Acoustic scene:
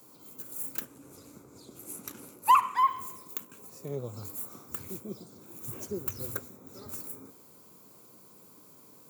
residential area